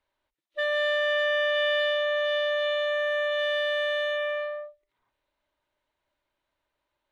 Sax Alto - D5
Part of the Good-sounds dataset of monophonic instrumental sounds.
instrument::sax_alto
note::D
octave::5
midi note::62
good-sounds-id::4699
sax, single-note, alto, D5, multisample, neumann-U87, good-sounds